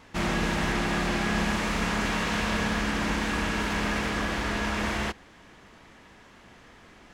snow blower close follow and leave Montreal, Canada
blower, close, follow, leave, snow